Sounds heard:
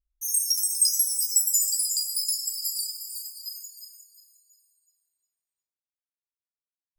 chime, bell